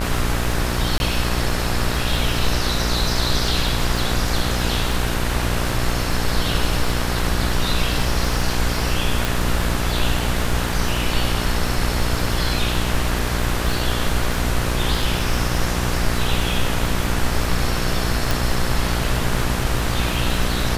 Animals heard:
Ovenbird, Pine Warbler, Red-eyed Vireo